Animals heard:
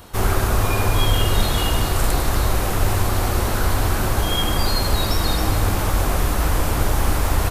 American Crow, Hermit Thrush, Ovenbird